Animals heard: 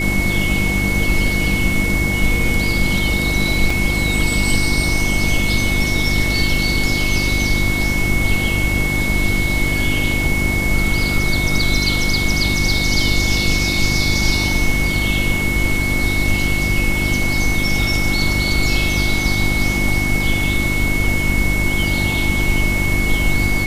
American Robin, Black-throated Blue Warbler, Blackpoll Warbler, Chestnut-sided Warbler, Eastern Wood pewee, Indigo Bunting, Ovenbird, Red-eyed Vireo